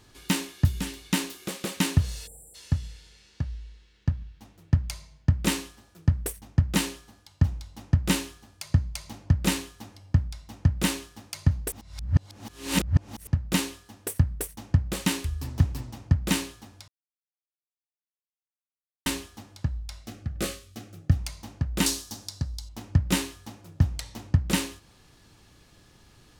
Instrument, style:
drum kit, rock